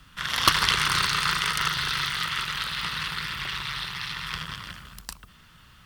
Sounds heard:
engine